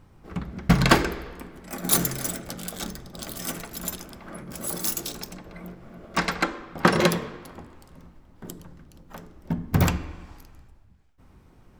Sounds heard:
keys jangling, domestic sounds and home sounds